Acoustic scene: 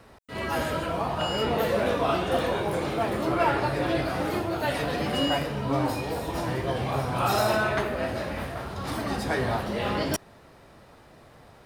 restaurant